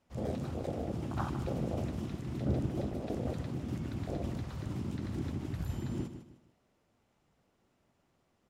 This is a background sound I've created designed to imitate the noise produced by a vast collection of typewriters being worked on in a large warehouse environment.
There are 8 different typewriters here. On some channels I stuck a lo pass and some big room reverb, and on others I added a little compression to bring them to the forefront.
The whole had a hard limiter to -6 on the top.